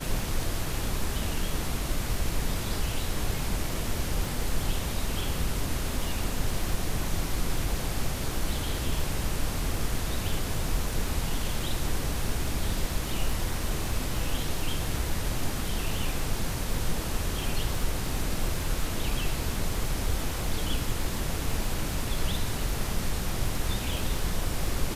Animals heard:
Red-eyed Vireo